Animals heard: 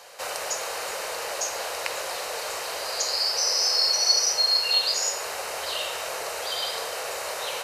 Black-throated Green Warbler, Red-eyed Vireo